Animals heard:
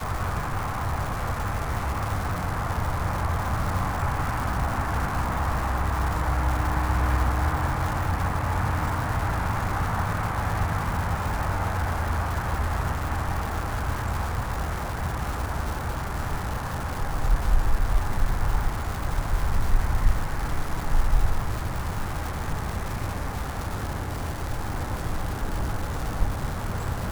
unidentified bird